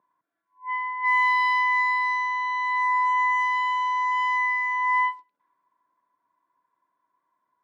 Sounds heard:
wind instrument and woodwind instrument, musical instrument, music